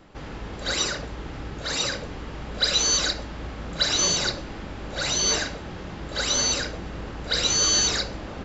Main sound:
slide rail